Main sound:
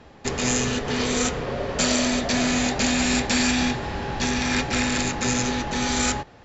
slide rail